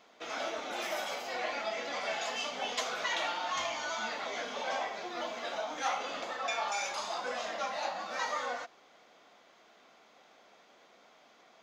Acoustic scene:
restaurant